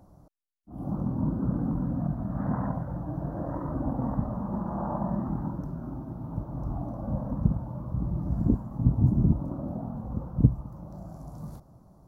Apache helicopter flyover , windy day